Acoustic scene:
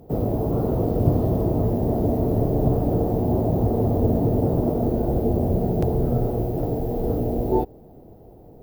elevator